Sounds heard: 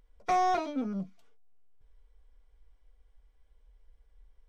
wind instrument and woodwind instrument, musical instrument, music